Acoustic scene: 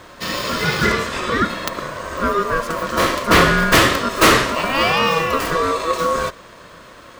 cafe